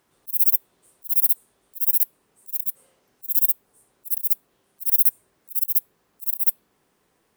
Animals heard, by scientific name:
Platycleis intermedia